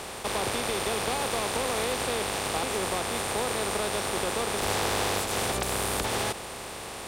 radio sound
Radio tuning sound on AM frequency.
am, dial, hiss, radio, scan, sound, stations, sweep, tuning, tunning